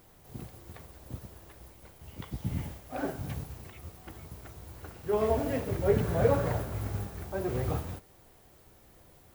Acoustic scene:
residential area